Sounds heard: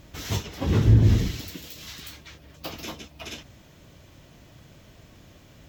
keyboard typing